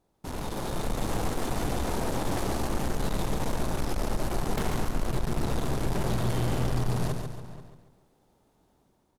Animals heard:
Red-winged Blackbird